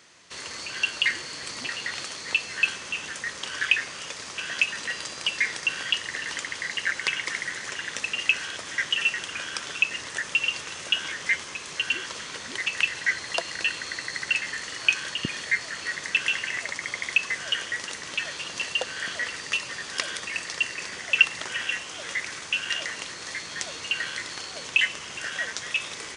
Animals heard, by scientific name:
Boana bischoffi, Elachistocleis bicolor, Leptodactylus latrans, Physalaemus cuvieri, Scinax perereca, Sphaenorhynchus surdus